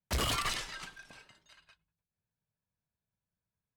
Can be used for something destroying a room, a wall, a roof...
Made for a short film: